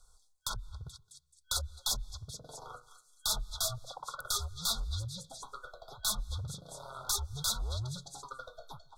Piped squiggle
pipe sound with env and glitch sounds
edm, serum, synth